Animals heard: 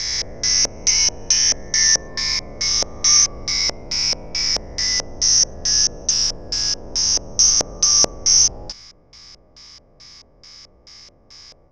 Black-faced Antthrush, Gray Antbird, Hauxwell's Thrush, Screaming Piha, unidentified bird